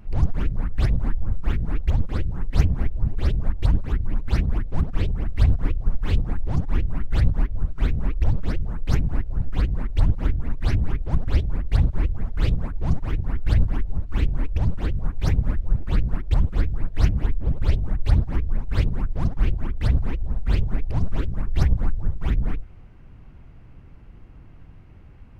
granular ambience 4 marchband
An imitation of Justin Masson's Wolfpack Marching Band. This was created entirely with granulab. It attempts to recreate an artifical interpretation of Jaymo's; AKA "French Pimp of Palmaire's" old marching band jams.